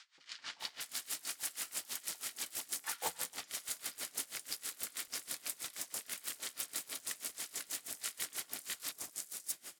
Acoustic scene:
kitchen